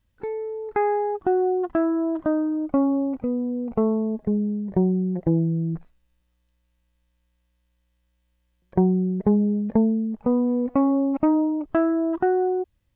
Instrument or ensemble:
electric guitar